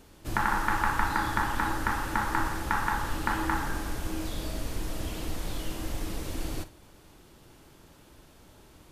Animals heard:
Red-eyed Vireo, Yellow-bellied Sapsucker